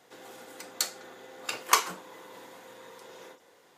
Inserting 8-inch floppy-disk and closing drive-latch
Inserting a large 8-inch floppy-disk into a Shugart floppy disk drive and closing the plastic front bezel drive latch. Noisy recording with the fan of the enclosure and neighboring system humming along.
1970, 1980, Computer, Computers, Disk, Fan, Floppy-Disk, Noise, Office, PC, Retrocomputing, Shugart